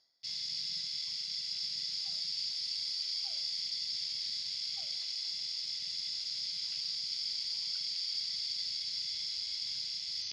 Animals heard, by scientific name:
Physalaemus cuvieri